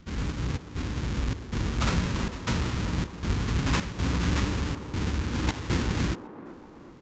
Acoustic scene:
residential area